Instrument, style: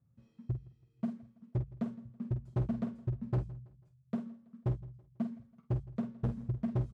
drum kit, funk